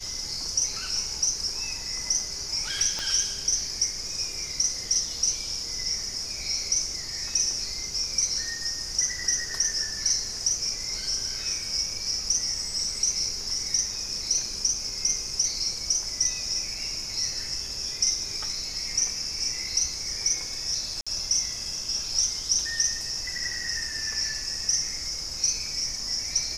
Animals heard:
Black-faced Antthrush, Chestnut-winged Foliage-gleaner, Dusky-capped Greenlet, Dusky-throated Antshrike, Hauxwell's Thrush, Red-bellied Macaw